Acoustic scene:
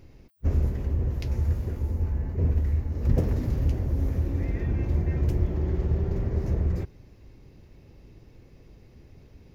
bus